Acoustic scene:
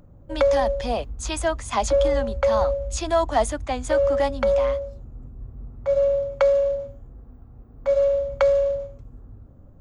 car